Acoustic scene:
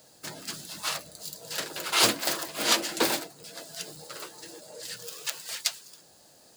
elevator